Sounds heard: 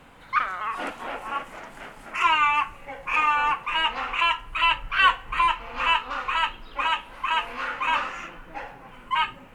bird vocalization and bird call and bird song, bird, wild animals, animal